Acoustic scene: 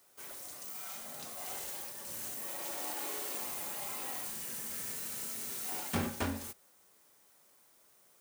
kitchen